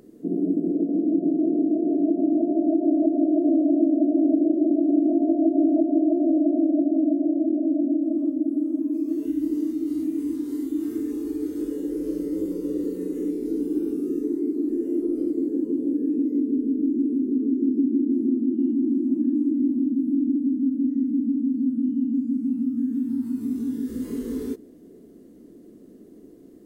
Aeolius Harpman,The Ballad of is an edited section from a recording session January 2001. I recorded the sounds of several lengths of nylon sting stretched across 20 or so feet of open yard. This was recorded in the winter. A computer was set up to take a series of 10 minute samples every half hour.
So there you have it, the Ballad of Aeolius Harpman.
~ Enjoy